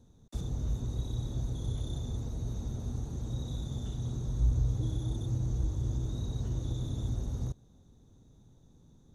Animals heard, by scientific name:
Hapithus saltator